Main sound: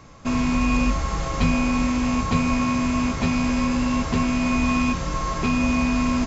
slide rail